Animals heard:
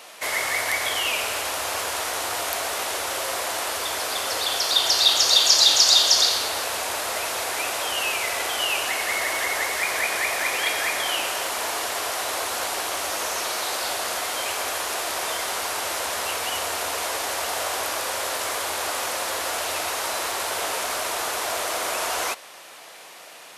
Northern Cardinal, Ovenbird